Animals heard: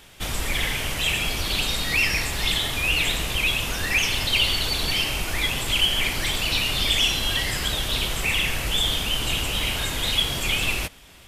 American Robin, Hermit Warbler